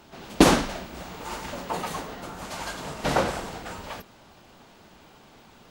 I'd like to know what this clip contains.
Detailed sound in the end of bowling lanes.
bowling, bowling-lanes, bowling-machine, pub